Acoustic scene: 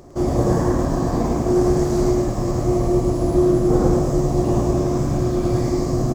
elevator